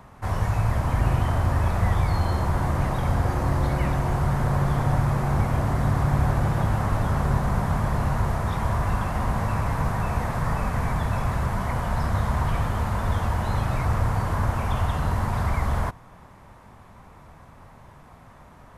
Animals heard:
Gray Catbird, Northern Cardinal